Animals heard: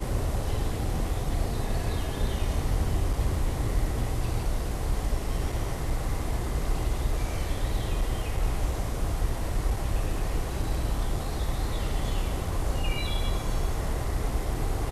Veery, Wood Thrush